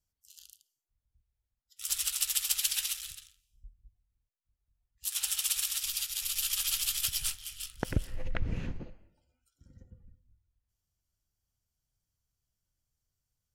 I needed a rattle-snake sound for a tracklay so recorded myself shaking my salt and pepper grinders. Considering I recorded this on a stereo mic in the bedroom of my two-bed flat, I think it came out pretty well!
This is the processed version, which has been through noise reduction and high-pass filtering (soft cut off begins somewhere around 200Hz).